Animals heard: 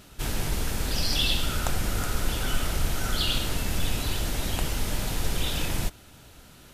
American Crow, Red-eyed Vireo